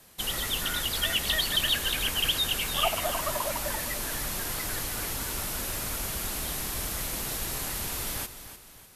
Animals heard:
Erckel's Francolin, House Finch, Wild Turkey